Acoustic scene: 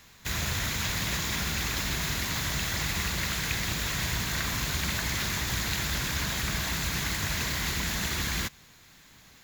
park